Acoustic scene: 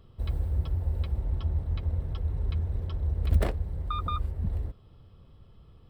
car